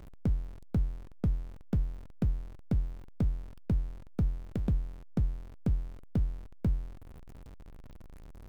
kick jomox
analog kick from a jomox 999